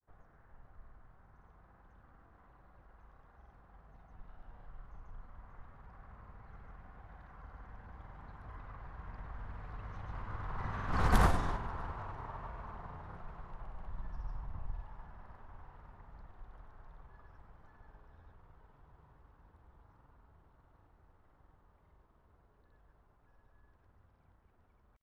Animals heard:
Blue Jay, Northern Cardinal, Swamp Sparrow